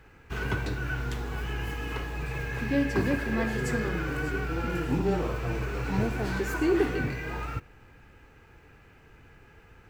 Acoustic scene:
restaurant